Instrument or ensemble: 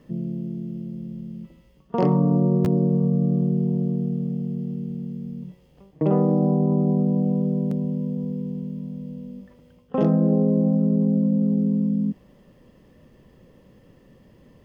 electric guitar